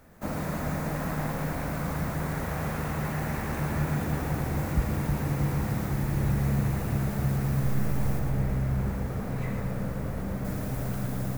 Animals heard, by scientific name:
Poecilimon luschani